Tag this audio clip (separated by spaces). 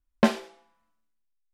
velocity fet47 lawson sample multi drum snare tama